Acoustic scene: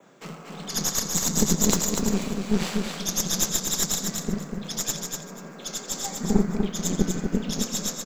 park